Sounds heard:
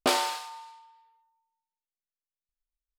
snare drum, drum, percussion, musical instrument, music